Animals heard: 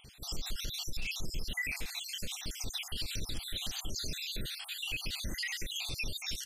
American Robin, Indigo Bunting, Ovenbird, Red-eyed Vireo